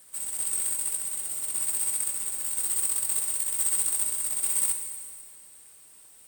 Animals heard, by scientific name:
Tettigonia viridissima